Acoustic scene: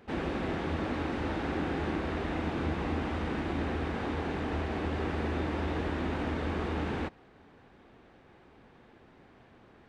subway